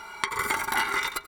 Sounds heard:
dishes and pots and pans, glass, domestic sounds and home sounds